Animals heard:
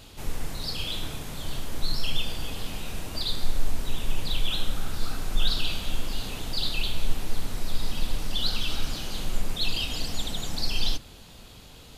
American Crow, Black-and-white Warbler, Chestnut-sided Warbler, Mourning Warbler, Red-eyed Vireo